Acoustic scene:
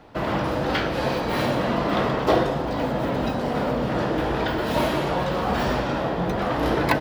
restaurant